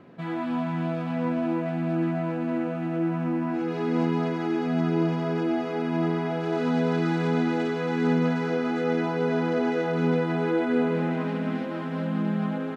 string effect
Sampled impression of one of the sounds I made on my Roland D50.